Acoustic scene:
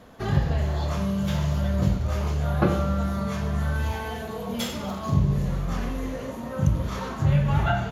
cafe